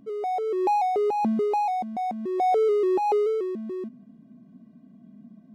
Retro Melodic Tune 18 Sound
8bit, computer, cool, effect, game, melodic, melody, old, original, retro, sample, school, sound, tune